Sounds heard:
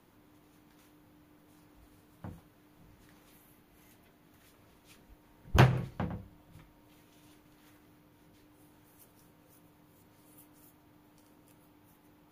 footsteps, wardrobe drawer open close